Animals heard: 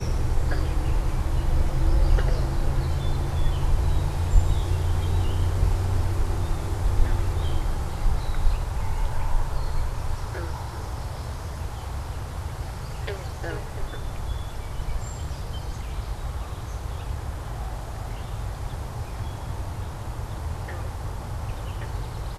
Common Yellowthroat, Gray Catbird, Song Sparrow